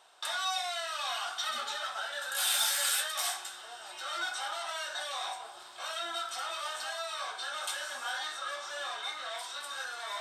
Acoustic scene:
crowded indoor